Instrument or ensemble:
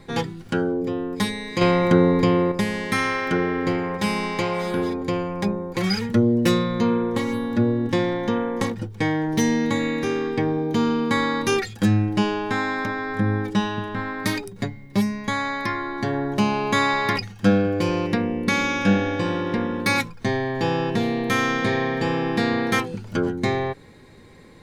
acoustic guitar